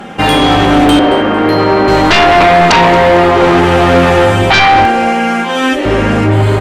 Hide My Time
A bit sad dramatic and suspense movie soundtrack for background
sad, threatening, subtle, orchestral, cinematic, piano, drama, epic, repetition, impending, ascending, 100bpm, suspense, appear, viola, plucked, increasing, sadly, movie, background, film, slow, strings, dramatic